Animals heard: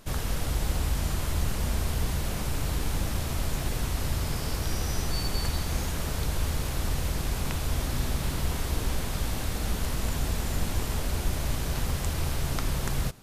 Black-throated Green Warbler, Blackburnian Warbler